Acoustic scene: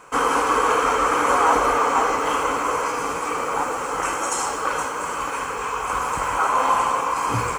subway station